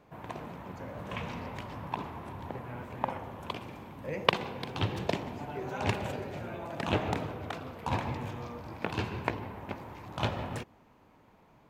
Wildtrack Prison
Sounds recorded from a prision.
ambiance, ambience, atmosphere, background, background-sound, basketball, general-noise, jail, people, prison